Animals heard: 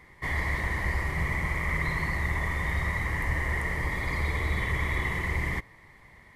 Eastern Wood-Pewee, Veery